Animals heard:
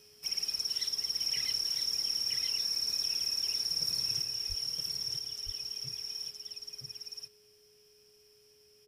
Sulphur-breasted Bushshrike, White-browed Sparrow-Weaver